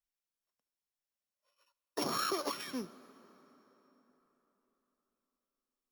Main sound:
cough